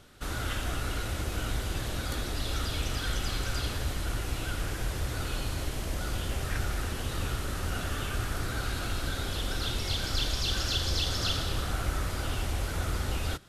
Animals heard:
American Crow, Ovenbird, Red-eyed Vireo